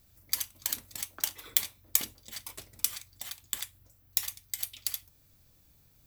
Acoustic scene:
kitchen